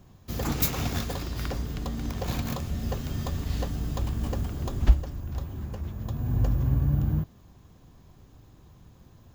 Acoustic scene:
bus